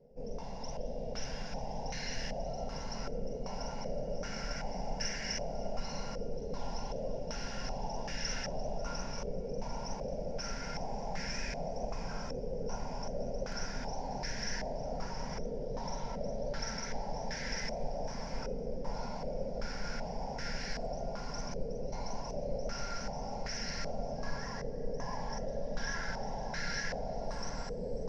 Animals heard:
Dusky-capped Greenlet, Dusky-throated Antshrike, Golden-crowned Spadebill, Gray Antbird, Hauxwell's Thrush, Purple-throated Fruitcrow, White-crested Spadebill, White-throated Toucan, Wing-barred Piprites, unidentified bird